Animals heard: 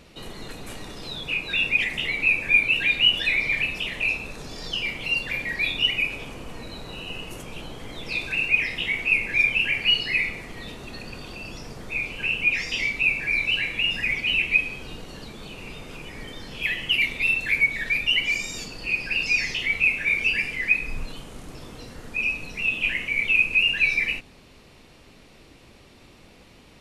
Apapane, Hawaii Amakihi, Red-billed Leiothrix